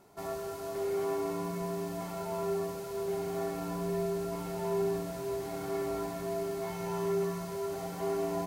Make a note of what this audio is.
recording of the daily morning bells in an old German town at 6 a.m. nearly without traffic.
campanas, churchbell, glocke